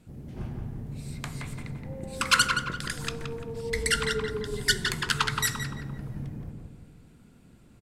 Marker on a white board
squeaking, marker, white-board, office